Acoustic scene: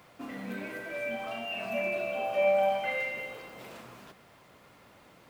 subway station